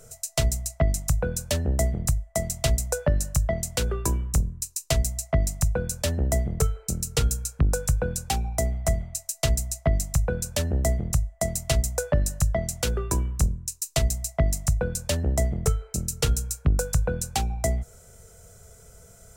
I made a beat that was good enough to be released here, but not interesting enough to make any it into a song. Or maybe it is?
Use this song however you want!